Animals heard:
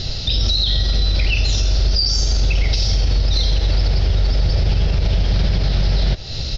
Gray Catbird, Ovenbird